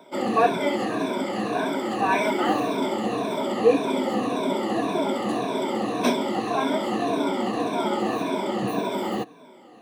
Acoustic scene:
bus